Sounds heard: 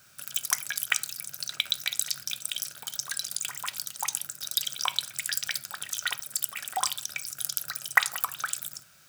water tap and faucet, domestic sounds and home sounds